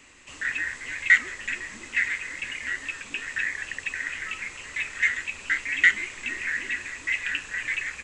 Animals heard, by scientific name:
Boana bischoffi, Leptodactylus latrans, Sphaenorhynchus surdus